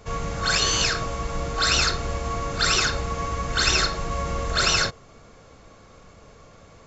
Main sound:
slide rail